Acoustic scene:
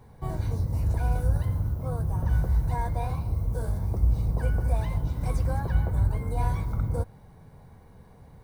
car